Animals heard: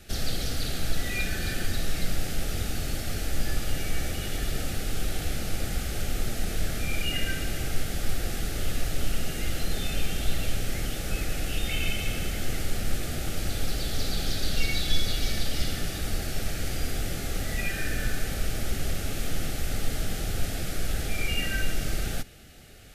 Hermit Thrush, Ovenbird, Rose-breasted Grosbeak, Wood Thrush